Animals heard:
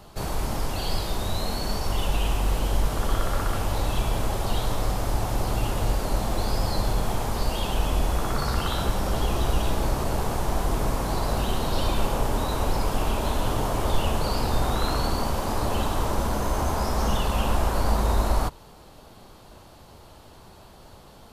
Black-capped Chickadee, Black-throated Green Warbler, Downy Woodpecker, Eastern Wood pewee, Red-eyed Vireo